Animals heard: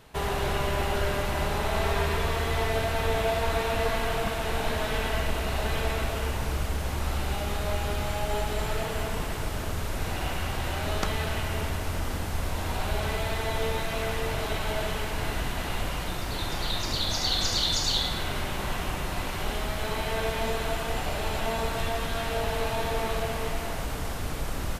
Golden-crowned Kinglet, Ovenbird